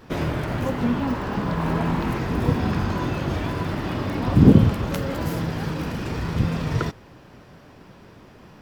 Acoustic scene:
street